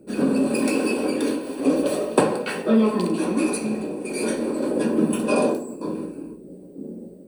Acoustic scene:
elevator